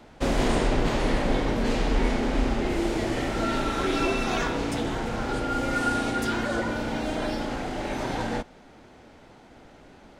Subway, passing, brake squeaks, annoucements, NYC (June 2012)
Passing subway, NYC. Sony M10. 2012.